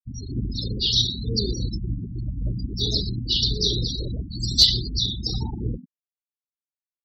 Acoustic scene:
residential area